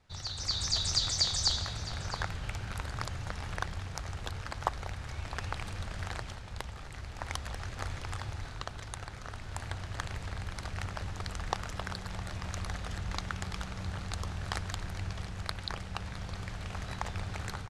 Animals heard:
Ovenbird